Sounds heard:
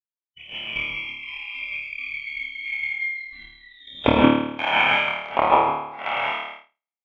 fireworks, explosion